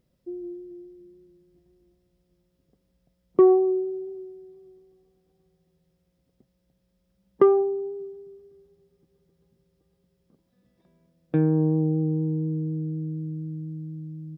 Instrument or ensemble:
electric guitar